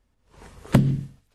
Closing a 64 years old book, hard covered and filled with a very thin kind of paper.
household, lofi